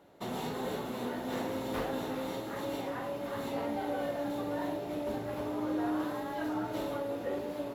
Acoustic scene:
cafe